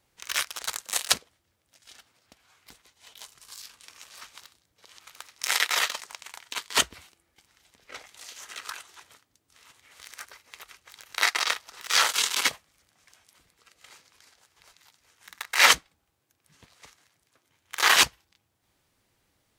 Pulling apart and handling a piece of Velcro. Mono recording from shotgun mic and solid state recorder.